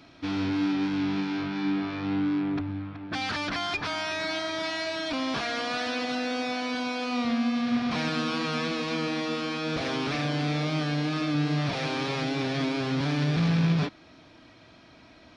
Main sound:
guitar